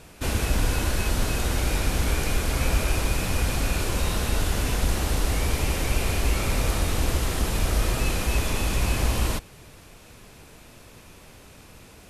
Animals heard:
Tufted Titmouse